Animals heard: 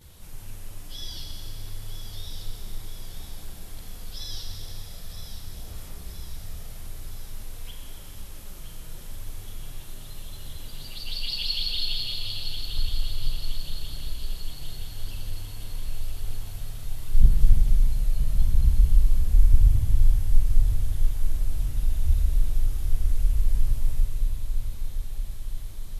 Hawaii Amakihi